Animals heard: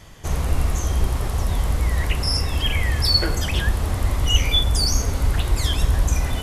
Eastern Kingbird, Gray Catbird